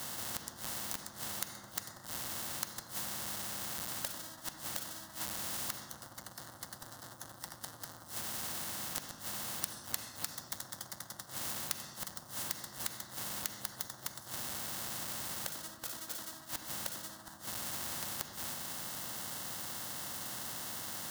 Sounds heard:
keyboard typing, phone ringing